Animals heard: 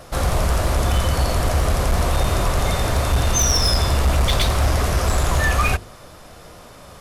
Red-winged Blackbird, Song Sparrow, Wood Thrush